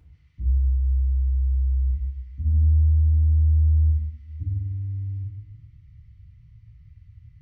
Korg A53 Deep Bass
Deep dub bass with lots of air. Recorded from a MicroKorg. There is a minor blip at the start which could be cleaned up with a fade-in.
bass, deep, dub, electronica, synth